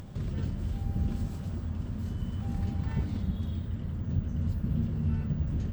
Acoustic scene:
bus